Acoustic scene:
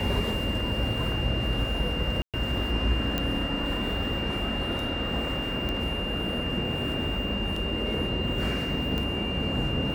residential area